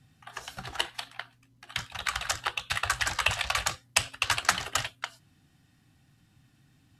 Old Keyboard Typing 2
Typing sounds from an old computer keyboard.
keyboard, old, type, vintage